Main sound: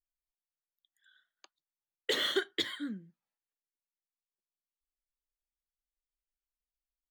cough